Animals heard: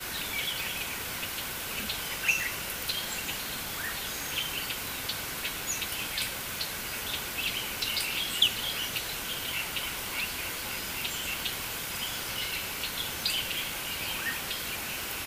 Scarlet-chested Sunbird